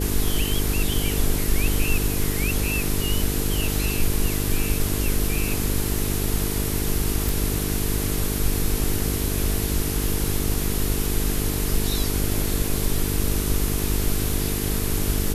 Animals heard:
Chinese Hwamei, Hawaii Amakihi